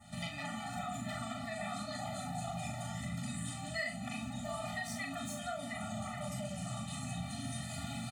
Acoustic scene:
crowded indoor